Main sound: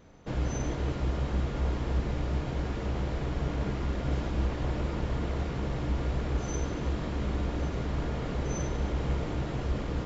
fan